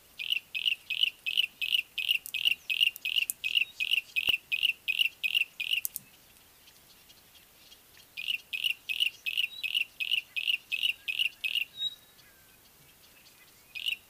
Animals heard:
Pygmy Batis, Yellow-breasted Apalis